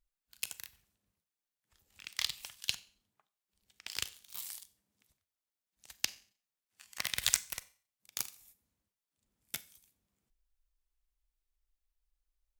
Just a broken celery. Please write in the comments where you used this sound. Thanks!